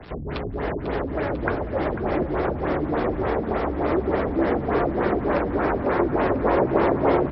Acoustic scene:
residential area